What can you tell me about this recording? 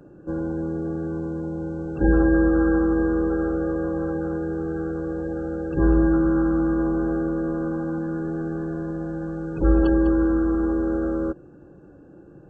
Chime 01 Hour 12 Mellowed
Mantle clock striking 12. Recorded on Tascam DR-1 with Tascam TM-ST-1 microphone. Mellowed, echoed a little, slowed ~50% Audacity 1.2 Beta (Unicode).